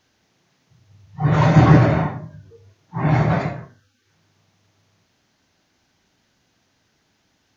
heavy scrape
I recorded someone pushing a couch into place and it came out quite well so I decided to upload it. This could be a useful sound effect in animations and/or movies in which you do not have the original sound.
brush, brushing, grind, grinding, heavy, pull, pulling, push, pushing, scrape, scraped, scraping